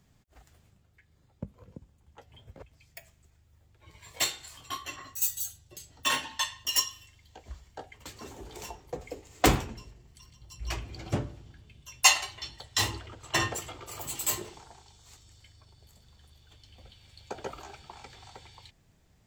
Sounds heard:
coffee machine, cutlery dishes